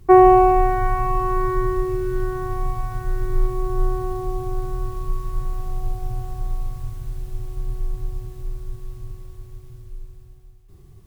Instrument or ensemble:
grand piano